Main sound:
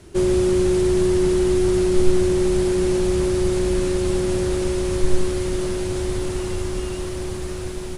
piano